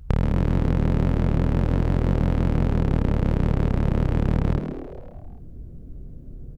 02 LowOsc Rough
This is a 30-second long steady oscillation using the lowest end of the theremin. Tonal and wave form settings were set for a "grainy/sawtooth" feel. Great for creating a rumbling, ugly oscillations, psycho sounds. Twist and tweak it and bend it to your will!
Every effort has been made to eliminate/reduce hum and distortion (unless intentionally noted).